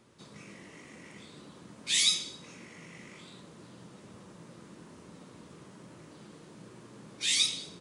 Two jays calling to each other in the trees in my yard. Includes ambient hiss. May be scrub jays.
tweets, bluejay, jays, jay, bluejays, spring, nature, blue-jay, chirping, birds, bird, birdsong, birdsongs, birds-chirping